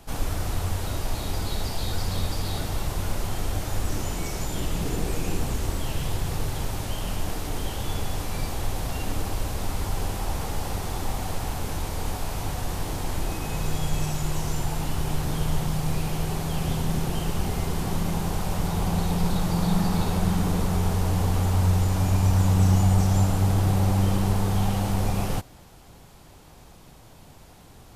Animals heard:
Blackburnian Warbler, Hermit Thrush, Ovenbird, Scarlet Tanager